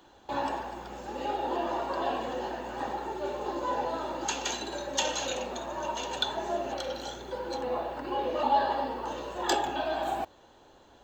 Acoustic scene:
cafe